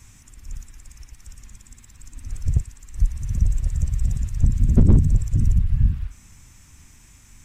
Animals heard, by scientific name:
Omocestus viridulus